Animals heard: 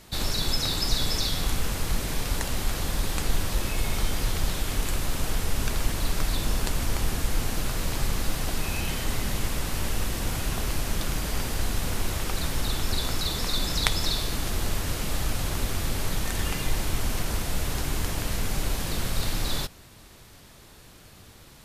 Black-throated Green Warbler, Ovenbird, Wood Thrush